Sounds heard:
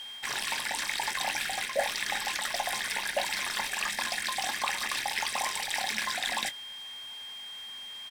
stream, water